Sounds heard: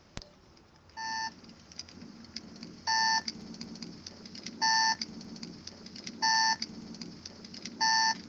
alarm